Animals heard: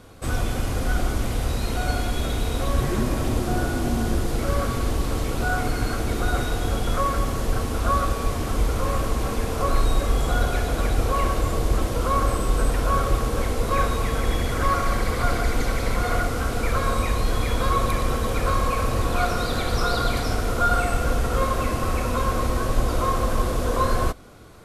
Canada Goose, Common Yellowthroat